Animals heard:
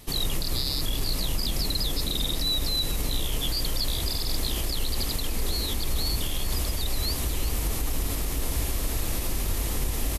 Eurasian Skylark, Warbling White-eye